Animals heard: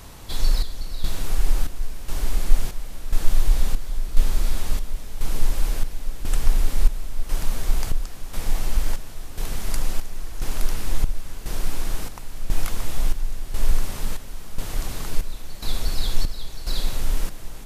Ovenbird